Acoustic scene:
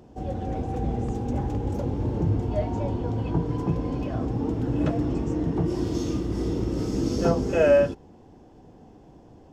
subway